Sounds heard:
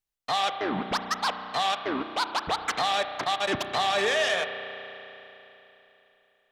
scratching (performance technique), musical instrument, music